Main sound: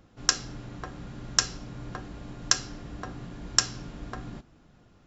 valve